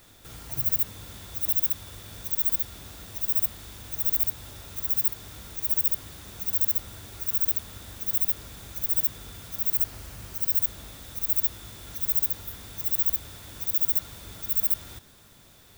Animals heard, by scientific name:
Platycleis albopunctata